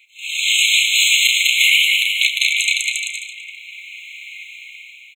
hockey outdoor player checked into boards +stick fall